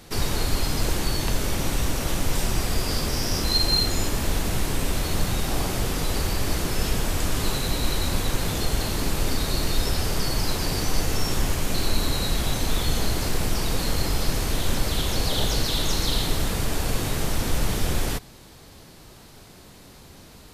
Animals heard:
Black-throated Green Warbler, Ovenbird, Winter Wren